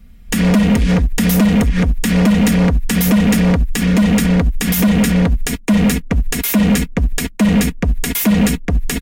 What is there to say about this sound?
bible-drums
Full drums track of Baby